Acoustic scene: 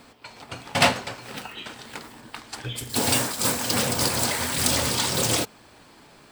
kitchen